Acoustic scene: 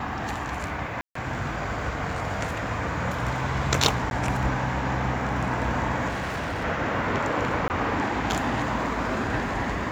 street